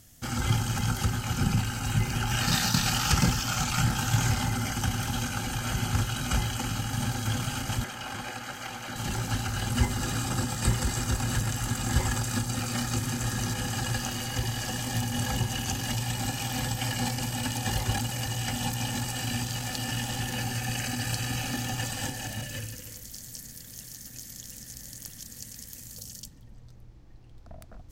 A sink garbage disposal with water running. Numerous pieces of fruit rind were ground up. Some rattling of silverware is also present.